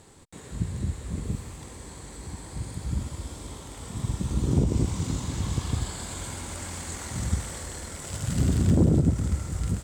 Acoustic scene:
residential area